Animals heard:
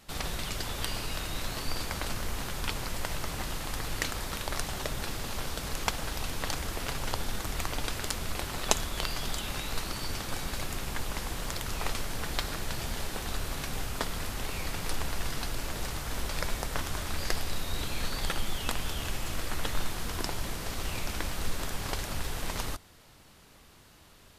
Eastern Wood pewee, Veery